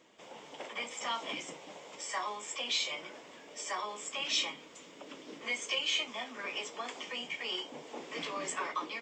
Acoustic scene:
subway